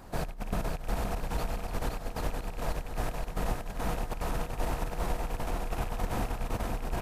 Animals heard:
Common Yellowthroat